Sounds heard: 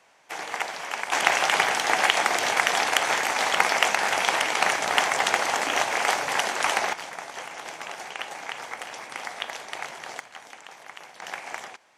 applause, human group actions